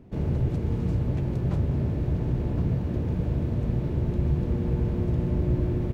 Lentokone, suihkukone, lentoa / Jet aircraft, aeroplane, flight in the cabin, hum of air conditioning and motors, from 3'34" on faint announcements (male, English), interior
Lento, lentoa matkustamossa, ilmastoinnin ja koneen huminaa, 3'34" alkaen vaimeita kuulutuksia (mies, englanti). Sisä.
Paikka/Place: Filippiinit - Hongkong / Philippines - Hong-Kong
Aika/Date: 1985